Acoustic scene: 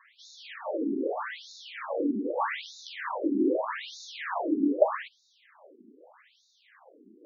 cafe